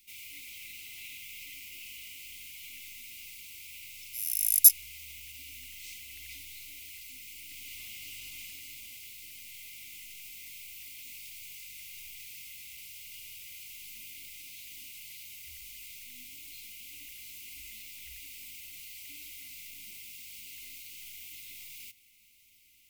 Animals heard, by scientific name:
Poecilimon nobilis